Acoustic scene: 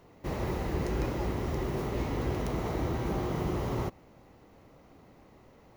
crowded indoor